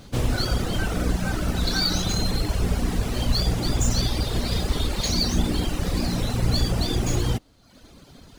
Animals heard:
American Goldfinch, Black-capped Chickadee, Eastern Wood-Pewee